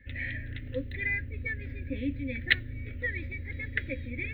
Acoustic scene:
car